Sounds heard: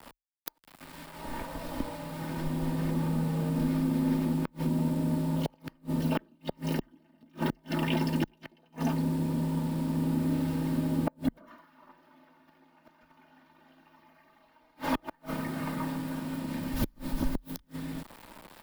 light switch, toilet flushing